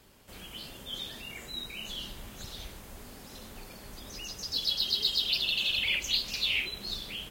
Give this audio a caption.
This is a field recording in a village of 12 inhabitants, called Urgueira, belonging to the municipality of Águeda near the Serra do Caramulo in Portugal.